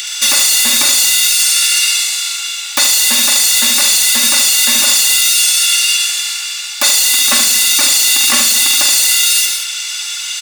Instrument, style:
drum kit, rock